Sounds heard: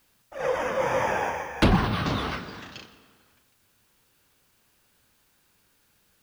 car, motor vehicle (road), vehicle